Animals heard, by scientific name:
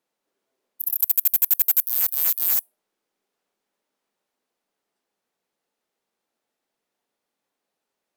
Neocallicrania selligera